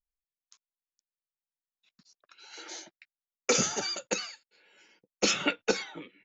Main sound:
cough